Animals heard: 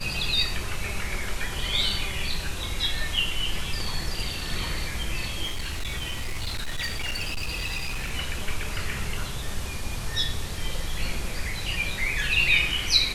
Apapane, Hawaii Creeper, Red-billed Leiothrix